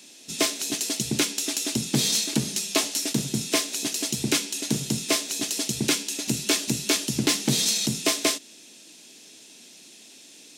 rushed mirror.L
amen loop with a lot of crashes just made it quick for a bassline as an example for someone....
amen, b, brother, chopped, cut, d, drum, drum-and-bass, drums, jungle, twisted, winstons